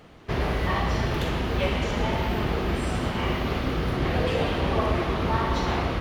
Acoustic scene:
subway station